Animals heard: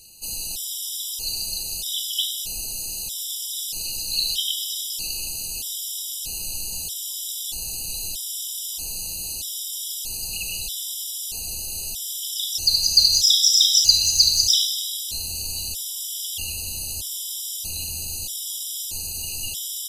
Eastern Wood pewee, Ovenbird, Red-eyed Vireo